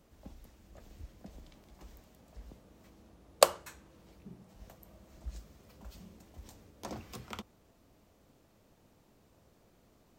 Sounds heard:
footsteps, light switch